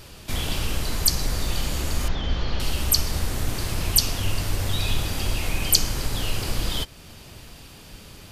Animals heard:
Blue-headed Vireo, Red Squirrel, Red-eyed Vireo